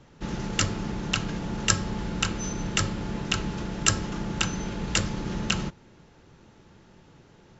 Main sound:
valve